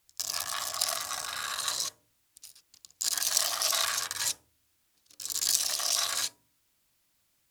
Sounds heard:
tools